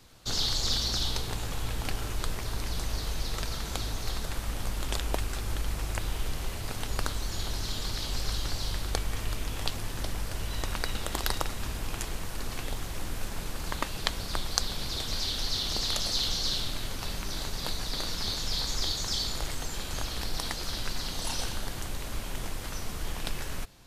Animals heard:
Blackburnian Warbler, Blue Jay, Eastern Chipmunk, Ovenbird, Red-eyed Vireo, Wood Thrush